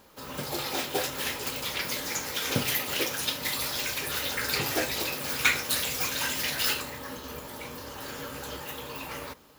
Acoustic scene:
restroom